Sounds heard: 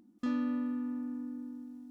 acoustic guitar, strum, guitar, plucked string instrument, musical instrument, music